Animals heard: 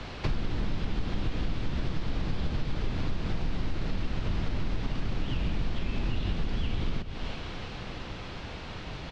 Scarlet Tanager